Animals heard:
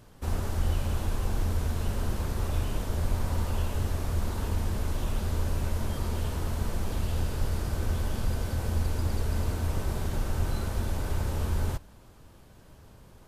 Ovenbird, Pine Warbler, Red-eyed Vireo